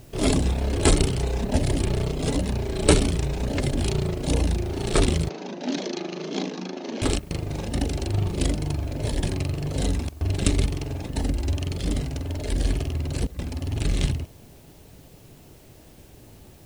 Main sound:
singing